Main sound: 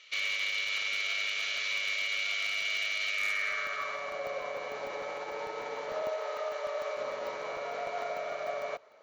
pump